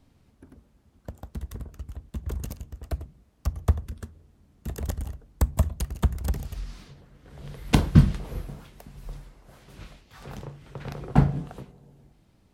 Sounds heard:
keyboard typing